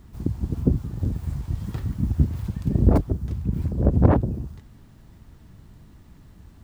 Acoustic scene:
park